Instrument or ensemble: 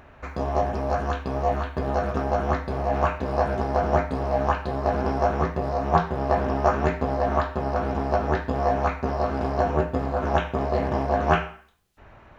didgeridoo